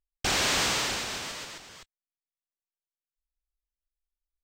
8-bit long slide
A video game sound effect made with Famitracker that could sound like an object sliding along the ground
game, long, move, old, retro, slide, swish, swoosh, video